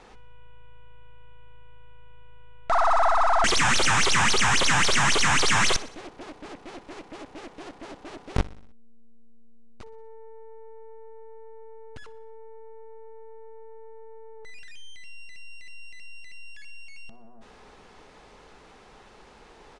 To be played loud to your granny when she has just dozed off in her rocking chair. Alternative use; chop up and use for glitches, noises, scratches, bleeps, radio sounds etc.
radio, loud, noise, processed, percussion, glitch, electro, scratch, bleep, pain